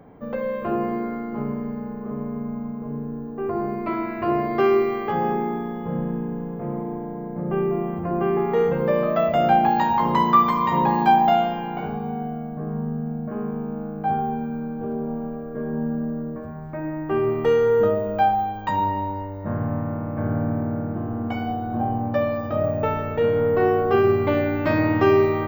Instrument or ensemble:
solo piano